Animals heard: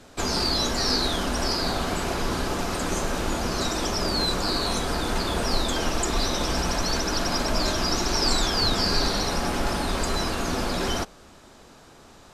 Rufous-collared Sparrow